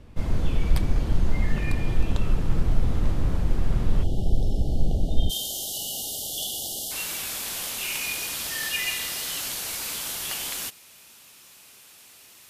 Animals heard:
American Robin, Black-and-white Warbler, Black-throated Green Warbler, Wood Thrush